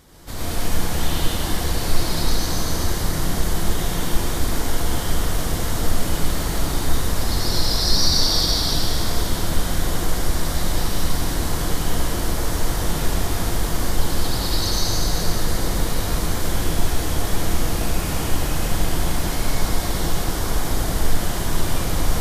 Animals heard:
Red-eyed Vireo, Rose-breasted Grosbeak, Yellow-rumped Warbler